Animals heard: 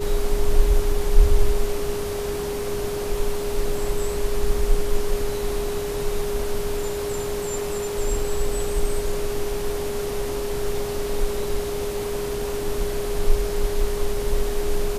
Golden-crowned Kinglet, Mountain Chickadee